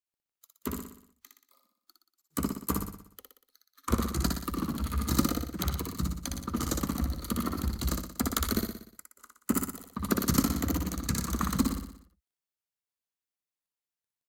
Typing (HP laptop)
Me typing on the keyboard of this very laptop from which I am uploading this sound. Recorded with HQ Recorder for the iPhone.
typing, keys, office, computer, tech, messaging, key, text, keyboard, pc, Lenovo, technology, message